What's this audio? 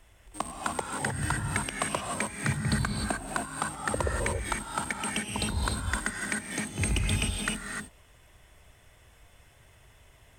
synthesizer processed samples